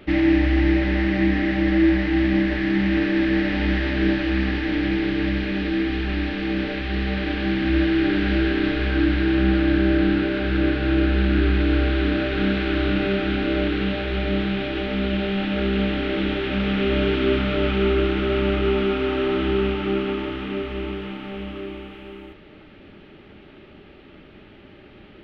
cine background8
made with vst instruments
music, scary, drama, deep, horror, sci-fi, spooky, ambience, atmosphere, thrill, background, space, cinematic